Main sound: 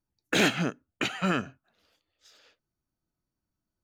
cough